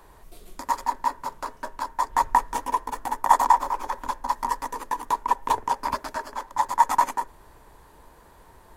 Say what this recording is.
mySound Sint-Laurens Belgium Bekertje
Sounds from objects that are beloved to the participant pupils at the Sint-Laurens school, Sint-Kruis-Winkel, Belgium. The source of the sounds has to be guessed.
Bekertje, Belgium, mySound, Sint-Kruis-Winkel